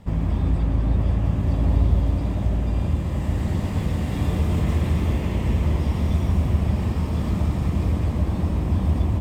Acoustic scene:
bus